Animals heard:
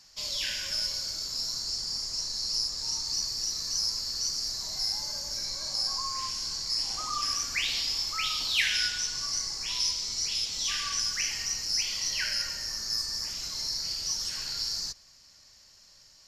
Black-faced Antthrush, Dusky-throated Antshrike, Fasciated Antshrike, Hauxwell's Thrush, Plumbeous Pigeon, Purple-throated Fruitcrow, Screaming Piha, Thrush-like Wren, Wing-barred Piprites